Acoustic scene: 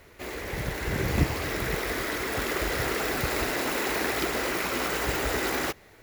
park